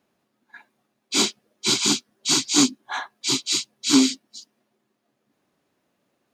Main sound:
sniff